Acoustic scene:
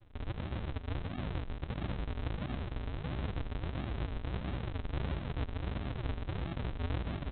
subway